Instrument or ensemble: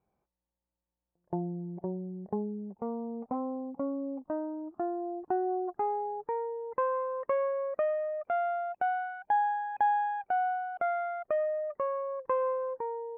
electric guitar